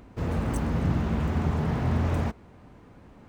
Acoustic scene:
street